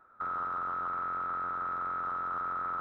A curious waveshape from my Micromoog, with the Filter Mode set to Tone and Filter Mod by Osc set to Strong. Set the root note to F2 -28 in your favorite sampler.